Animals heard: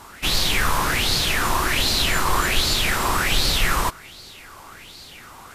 Golden-crowned Kinglet